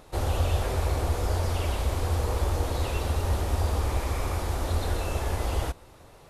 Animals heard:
Red-eyed Vireo